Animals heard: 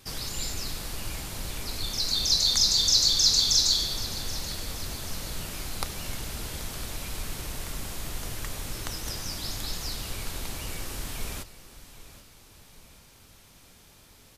American Robin, Brown Creeper, Chestnut-sided Warbler, Ovenbird